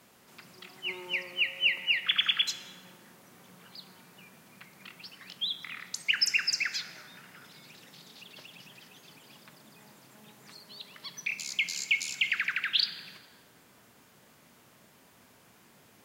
Nightingale song, and some bees buzzing around. At times noise from my cloths can also be heard (sorry, I need a longer mic cable). Gear: Sennheiser ME66+MKH30 into Shure FP24, recorded in an Edirol R09 and decoded to M/S stereo with Voxengo free VST plugin.
birds, buzzing, nightingale, field-recording, ambiance, nature, spring, south-spain